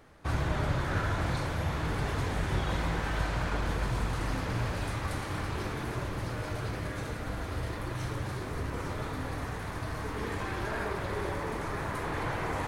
hall entrance of a building reverb ambient distant traffic in street
entrance, ambient, hall, indoors, distant, building, traffic, reverb